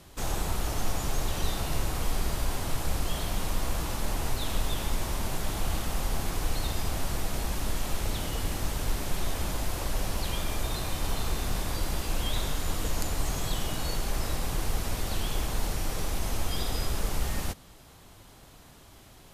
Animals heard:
Black-throated Green Warbler, Blackburnian Warbler, Blue-headed Vireo, Brown Creeper, Hermit Thrush